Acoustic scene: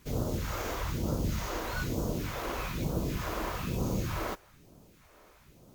park